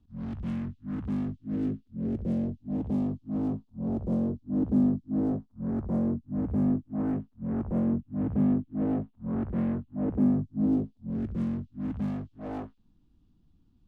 bass resample 6
crazy bass sounds for music production